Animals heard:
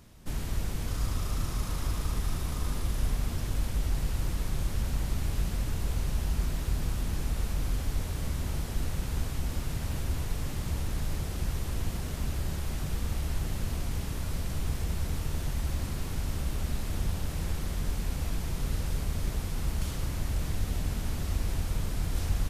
Red Squirrel